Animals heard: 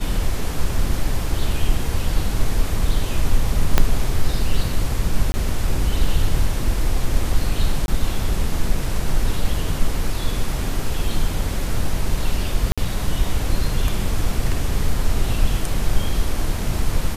Red-eyed Vireo